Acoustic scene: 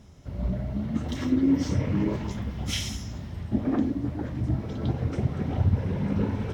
bus